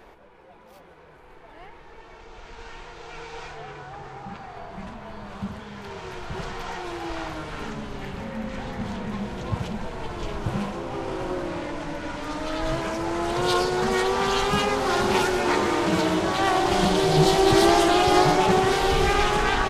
TC.Balcarce08.1turn.2
TC Race at Balcarce, Argentina. Cars came down-shifting to 1rst turn, engine exploding , and go accelerating to back-straight. Recorded with ZoomH4, LowGain
car, engine, explode, field, race, recording, zoomh4